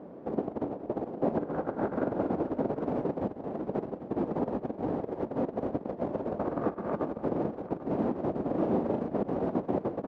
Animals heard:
Downy Woodpecker